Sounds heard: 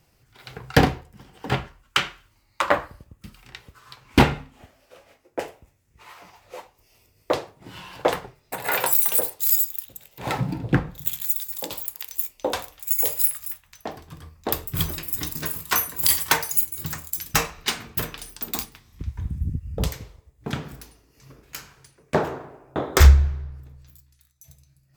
door open close, footsteps, keychain, wardrobe drawer open close